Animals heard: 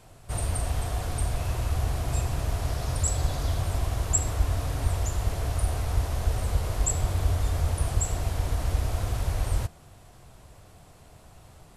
Black-capped Chickadee, unidentified bird